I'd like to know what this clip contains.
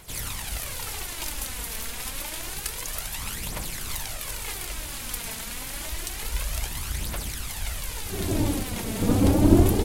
rain and thunder
Raw stereo recording of rain and some thunder.